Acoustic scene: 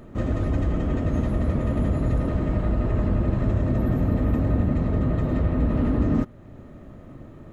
bus